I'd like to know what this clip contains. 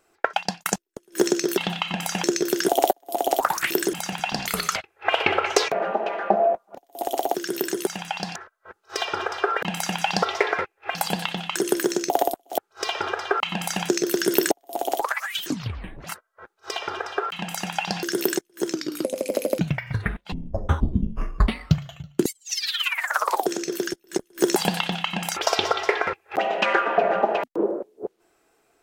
Perc 01 Resamp 124bpm
I created these glitchy percussive noises for a tune I was working on. It was created using Ableton Live.
glitch, manipulation, re-pitch, fx, percussion